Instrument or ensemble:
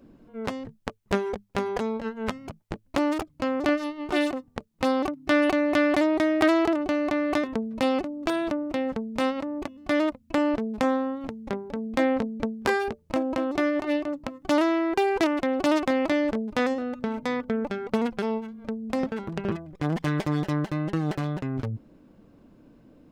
acoustic guitar